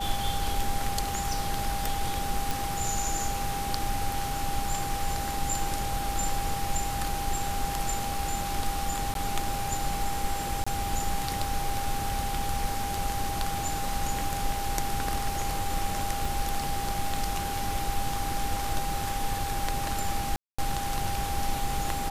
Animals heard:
Black-capped Chickadee, Golden-crowned Kinglet